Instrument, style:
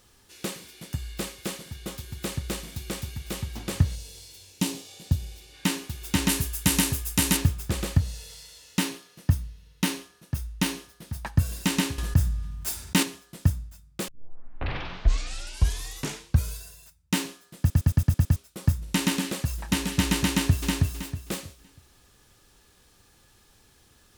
drum kit, funk